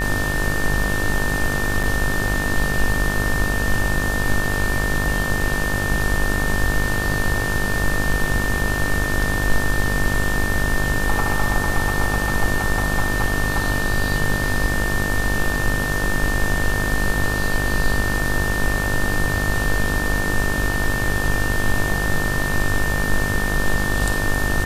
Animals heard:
Black-throated Blue Warbler, Yellow-bellied Sapsucker